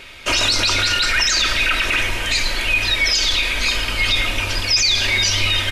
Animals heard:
Hawaii Amakihi, Hawaii Creeper, Japanese Bush Warbler, Omao, Red-billed Leiothrix, Warbling White-eye